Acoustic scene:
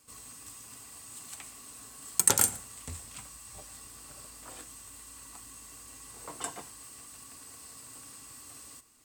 kitchen